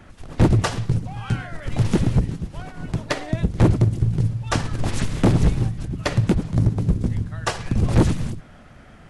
battle1-10sec
I created this short soundbyte with the assistance of three neighbours (voices) and assorted bits of kitchen equipment. My crude attempts at foley are probably pathetic to the more advanced, but I did my best.
The voices were recorded variously in several neighbours kitchens, (thanks to John, Chris, Jimmy)and the other sounds were recorded in various places around our house.
I was making battle sounds to go with a short contest video I was making for a special event celebrating the 1837 failed rebellion by Canadian Wm. Lyon McKenzie. It worked for my purposes. I only used bits of it to reinforce images. If it works for anyone here, that's awesome.
cannons, militia, guns, 1800s, galloping, shouting, horses, battle-sounds